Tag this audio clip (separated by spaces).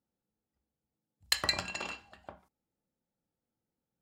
Drop Foley Kitchen-sounds Mug